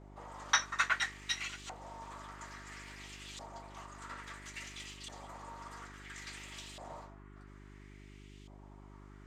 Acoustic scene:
kitchen